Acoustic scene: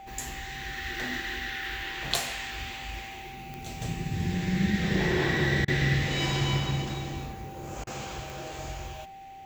elevator